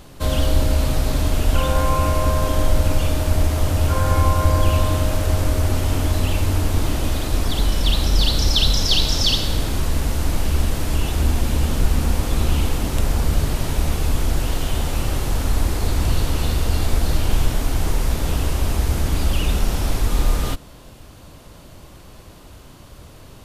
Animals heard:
Ovenbird, Red-eyed Vireo